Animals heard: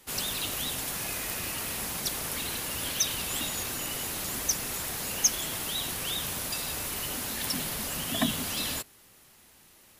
Red-backed Scrub-Robin